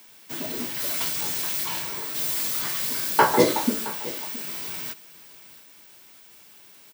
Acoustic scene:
restroom